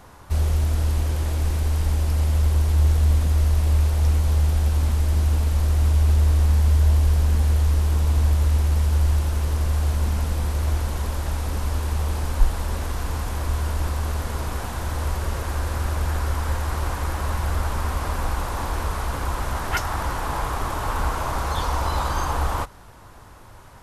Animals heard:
unidentified bird